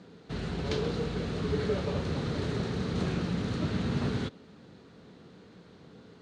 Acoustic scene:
bus